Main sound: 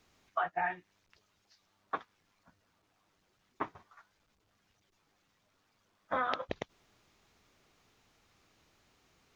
cough